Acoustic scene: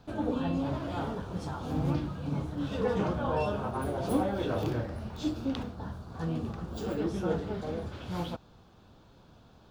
crowded indoor